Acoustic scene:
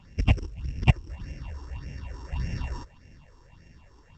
car